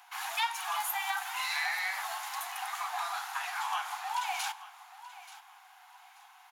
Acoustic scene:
restaurant